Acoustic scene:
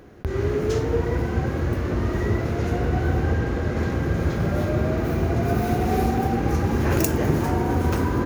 subway